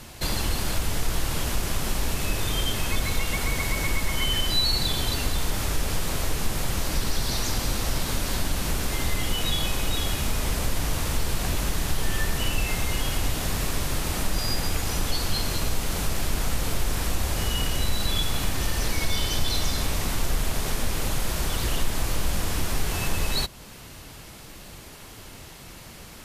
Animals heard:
Chestnut-sided Warbler, Hermit Thrush, Red-eyed Vireo, Unknown